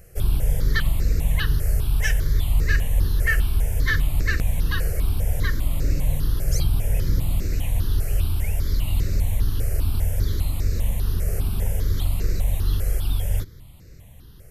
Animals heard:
Erckel's Francolin, Eurasian Skylark, Hawaii Amakihi